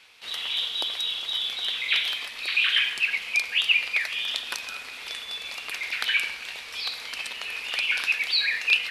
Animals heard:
Omao, Red-billed Leiothrix